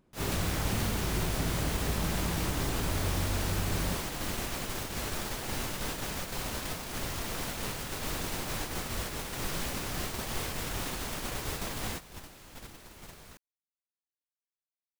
Bus Int Transit Pull Up Doors Exit Onto Street The Bus Departs
Bus, Internal, Street